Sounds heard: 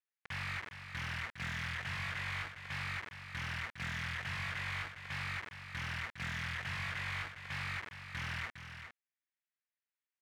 bass guitar, guitar, plucked string instrument, musical instrument, music